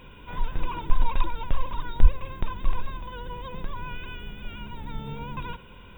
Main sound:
mosquito